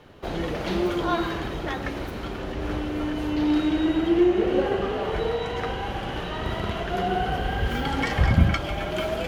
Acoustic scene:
subway station